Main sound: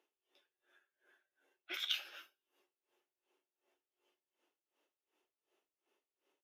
sneeze